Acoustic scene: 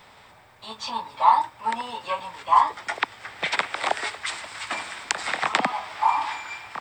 elevator